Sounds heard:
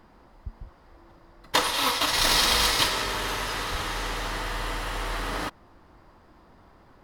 engine starting, engine